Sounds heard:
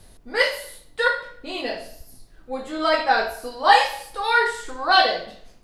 female speech and woman speaking, yell, speech, human voice, shout